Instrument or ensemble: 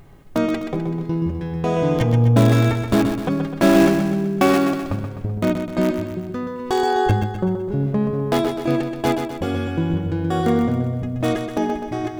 acoustic guitar